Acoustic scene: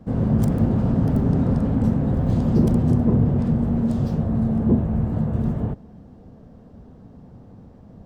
bus